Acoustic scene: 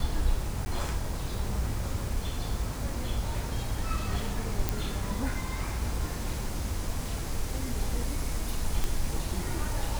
park